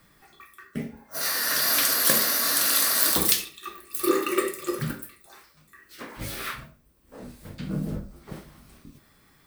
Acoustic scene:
restroom